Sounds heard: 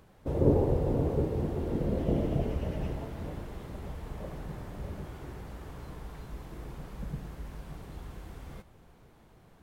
thunder, thunderstorm